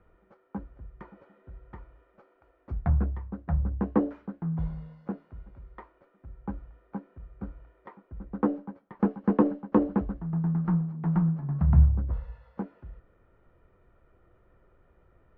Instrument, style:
drum kit, latin